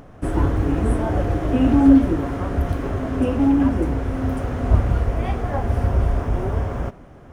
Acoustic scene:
subway